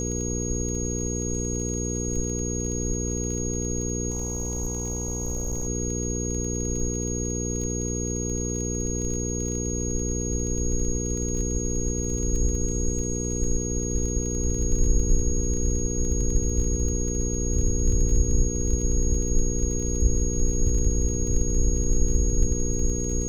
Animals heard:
Golden-crowned Kinglet, Mountain Chickadee